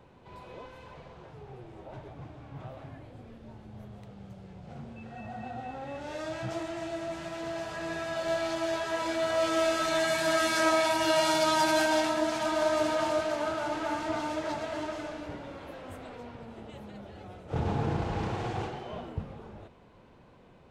F1 BR 07 InBox Explota 1
Formula1 Brazil 2007 Race.
In-Box and Exploding engine.
Recorded at Grandstand B.Zoom4, lowgain
accelerating, car, engine, explosion, f1, field-recording, gear, h4, racing, revving, vroom, zoom